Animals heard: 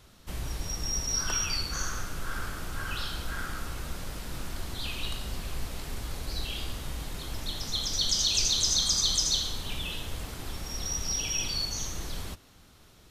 American Crow, Black-throated Green Warbler, Ovenbird, Red-eyed Vireo